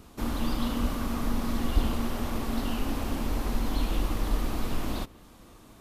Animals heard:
Red-eyed Vireo